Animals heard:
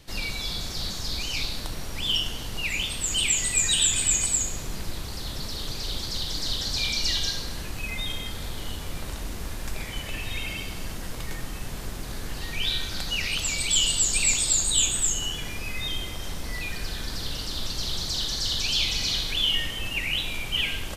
Black-and-white Warbler, Black-throated Green Warbler, Ovenbird, Scarlet Tanager, Wood Thrush